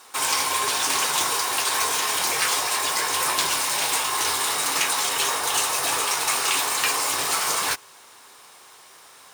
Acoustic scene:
restroom